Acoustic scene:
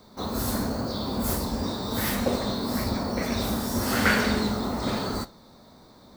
residential area